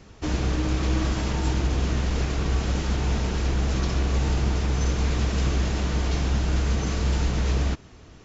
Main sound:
fan